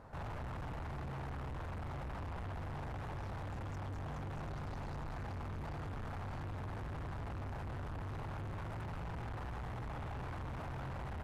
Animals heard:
American Goldfinch